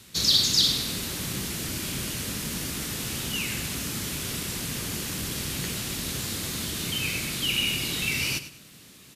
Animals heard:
American Robin, Black-throated Blue Warbler, Ovenbird, Veery